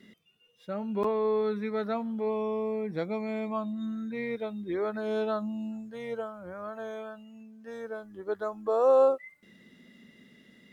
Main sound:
sigh